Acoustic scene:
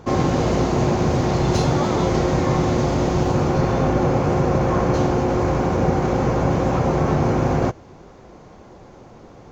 subway